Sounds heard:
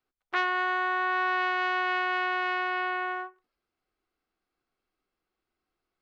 trumpet, brass instrument, musical instrument, music